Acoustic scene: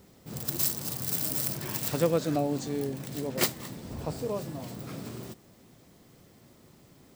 crowded indoor